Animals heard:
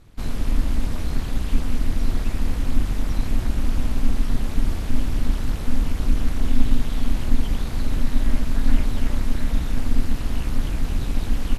Erckel's Francolin, Eurasian Skylark